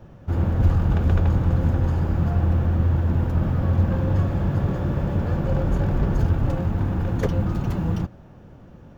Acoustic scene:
car